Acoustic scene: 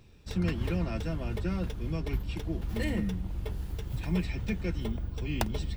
car